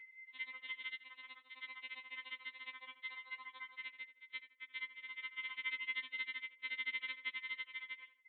coffee cup spoon
Sounds of a ceramic coffee cup being hit with a steel spoon, single hits and repetitive fast hits for imitating a bell of sorts. CAUTION: may get noisy and ear-piercing ;)
I recorded this for my own sound design purposes (game SFX) and thought I would share it with anyone who may find it useful - if you do, please help yourself and enjoy!
household-objects, ringing